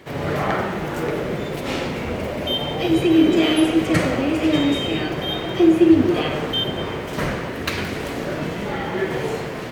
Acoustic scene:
subway station